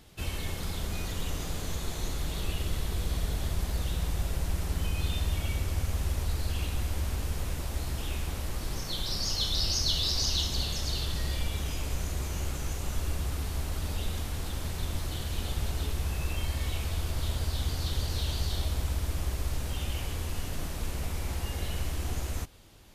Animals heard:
Black-and-white Warbler, Common Yellowthroat, Hairy Woodpecker, Ovenbird, Red-eyed Vireo, Wood Thrush